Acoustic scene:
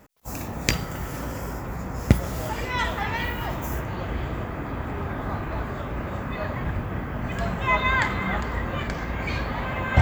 park